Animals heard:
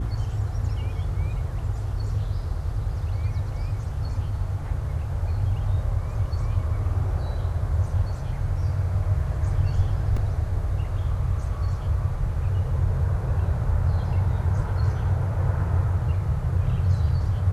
Black-capped Chickadee, Gray Catbird, Tufted Titmouse